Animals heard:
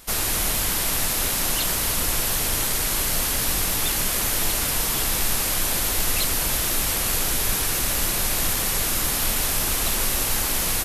House Finch